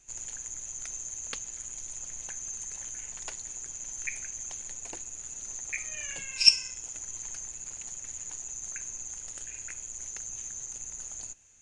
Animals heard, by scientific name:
Dendropsophus minutus, Leptodactylus podicipinus, Physalaemus albonotatus